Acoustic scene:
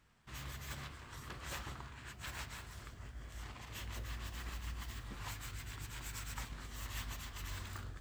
kitchen